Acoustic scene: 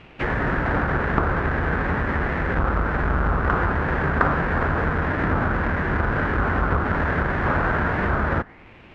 subway station